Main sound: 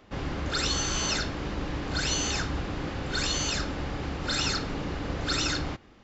slide rail